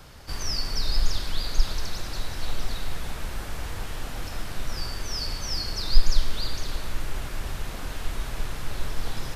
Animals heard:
Louisiana Waterthrush, Ovenbird